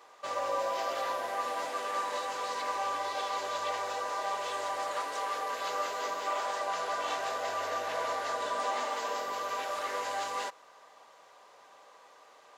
Souls reach their final destination, Soul Station. Whispering souls, station announcements and a steam train running through the station.
#warg:
>Ambient music
#thanvannispen:
>Breathy, windy sounds
#gadzooks:
>Steam train
#euroblues:
>Train whistle
>Voice
ghost, telepack, haunted